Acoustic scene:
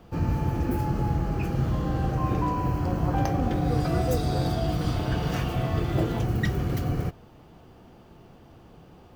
subway